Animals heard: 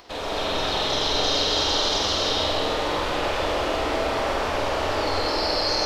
Black-throated Blue Warbler, Ovenbird